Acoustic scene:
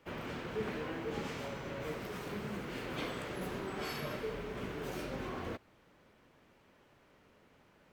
subway station